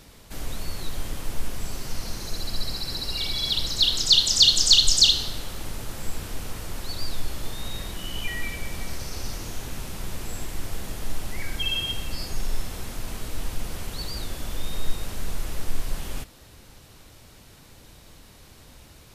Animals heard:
Black-throated Blue Warbler, Brown Creeper, Eastern Wood pewee, Ovenbird, Pine Warbler, Wood Thrush